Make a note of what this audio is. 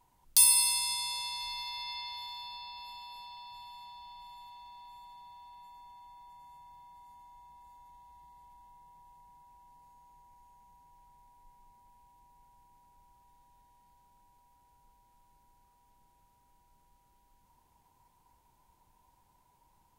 Punch to music triangle.
Recorder: Tascam DR-40.
External mics.
Date: 2014-10-26.
triangle, punch, musical